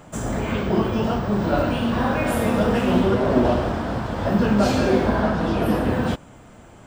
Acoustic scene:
subway station